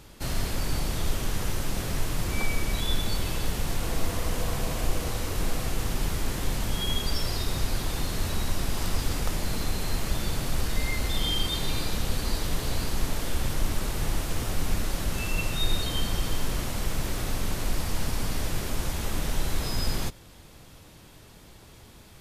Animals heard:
Hermit Thrush, Winter Wren